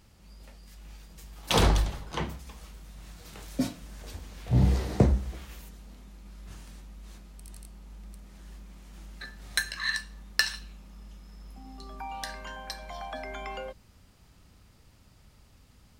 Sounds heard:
cutlery dishes, phone ringing, window open close